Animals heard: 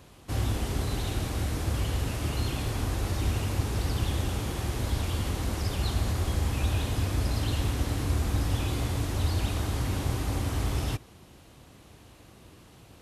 Red-eyed Vireo